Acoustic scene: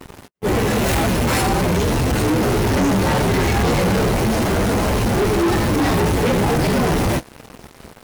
crowded indoor